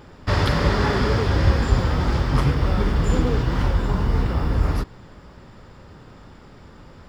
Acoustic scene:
residential area